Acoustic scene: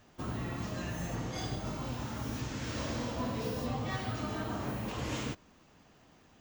crowded indoor